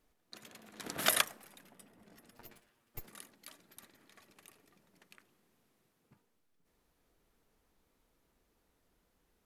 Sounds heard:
bicycle, vehicle